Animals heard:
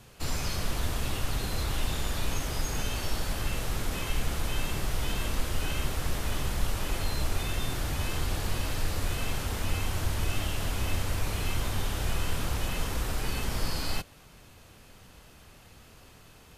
Black-capped Chickadee, Black-throated Blue Warbler, Brown Creeper, Red-breasted Nuthatch, Winter Wren